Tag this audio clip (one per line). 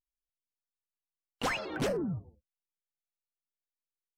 shutdown
down
artificial
power-down
film
FX
voice
robot
power
machine
space
computer
galaxy
deflate
static
energy
game
charge
electronic
starship